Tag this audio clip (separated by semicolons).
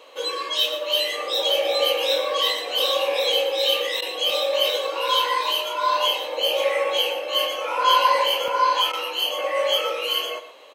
pitchshift; blip1; experimental